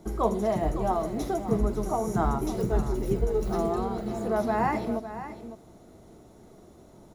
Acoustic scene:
restaurant